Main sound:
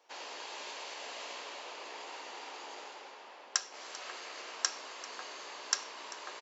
valve